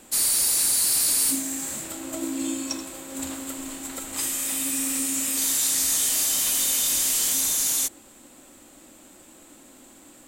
Factory sounds
machinery, mechanical, factory, industrial, hydraulics, machine, metal, field-recording, pneumatics